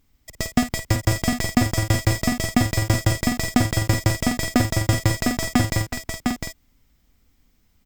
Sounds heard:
keyboard (musical), musical instrument, music